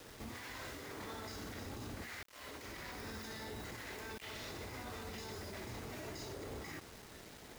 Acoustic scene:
cafe